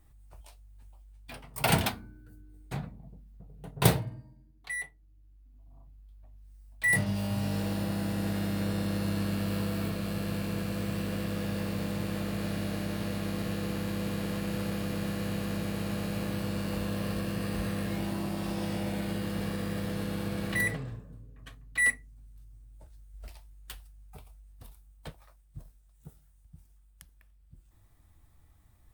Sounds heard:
footsteps, microwave